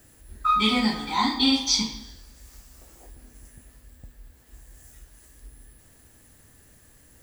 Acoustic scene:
elevator